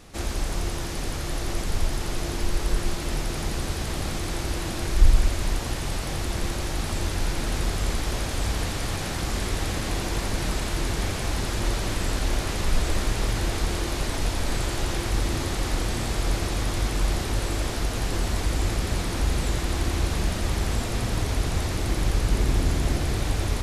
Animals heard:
unidentified bird